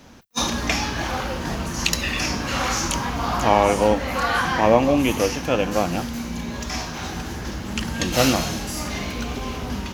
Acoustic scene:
restaurant